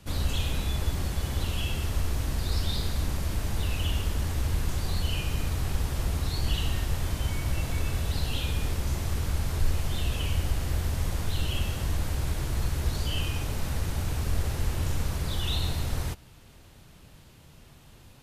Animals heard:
Hermit Thrush, Red-eyed Vireo